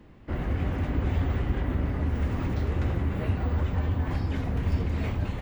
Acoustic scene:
bus